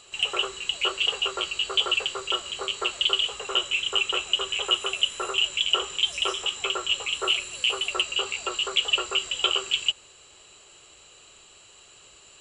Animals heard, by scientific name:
Boana faber, Elachistocleis bicolor, Sphaenorhynchus surdus